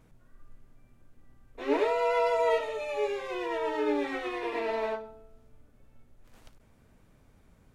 Low slide and wail
A slide up and a long wail down on the lower register of the violin. Creepy and maybe suspenseful sound.
creepy, evil, horror, scary